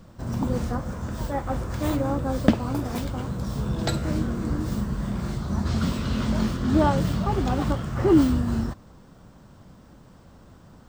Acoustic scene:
park